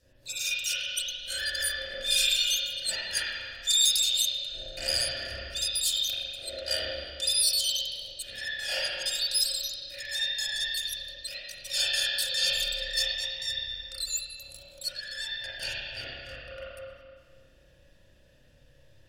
glass creaking
glass scratching against glass for a long eerie noise